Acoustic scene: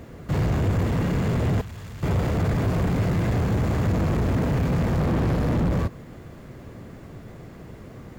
subway